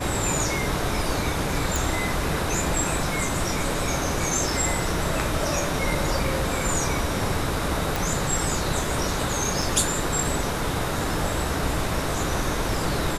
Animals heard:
Steely-vented Hummingbird